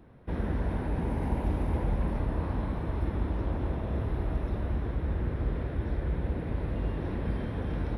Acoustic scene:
street